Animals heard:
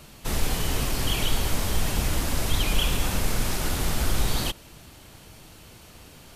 Red-eyed Vireo